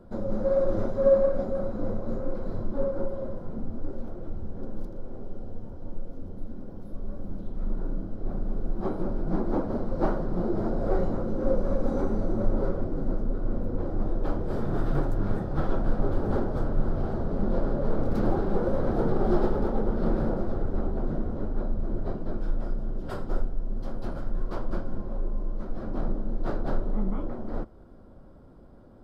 London Underground Trains arriving, moving, announcement, stops 2013
field-recording, tube, underground, urban, ambience, london, ambiance, city, train